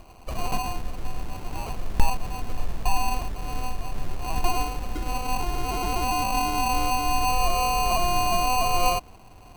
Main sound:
mosquito